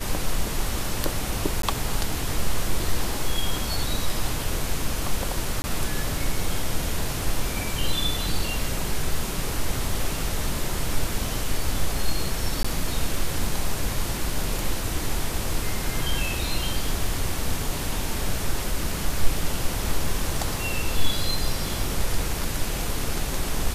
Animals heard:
Hermit Thrush